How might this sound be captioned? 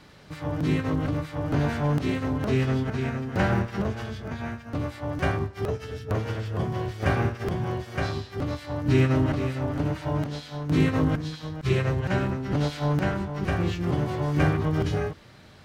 Schumann Kreisleriana - VII. Sehr Rasch
This is my final assignment for ASPMA Course 2016.
A small time-stretching transformation, morphing with piano chromatic scales, and finally arranged by a python script to produce the final audio output.
You can find the python code here:
Format:
aspma-16-results, aspma-16, fugue, morphing, speech-male